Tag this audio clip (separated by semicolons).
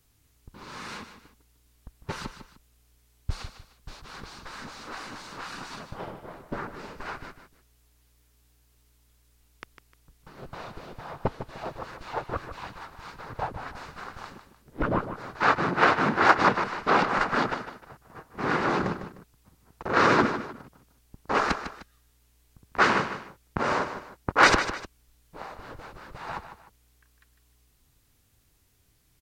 ambient; contact-mic; perception